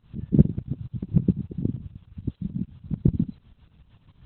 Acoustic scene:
park